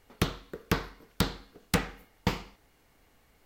hija balon 2.5Seg 24
ball, bounce, Bouncing